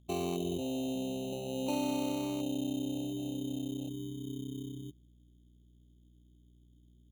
Song2 RHODES Do 4:4 80bpms
HearHear, loop, blues, rythm, beat, Chord, Do, Rhodes, bpm, 80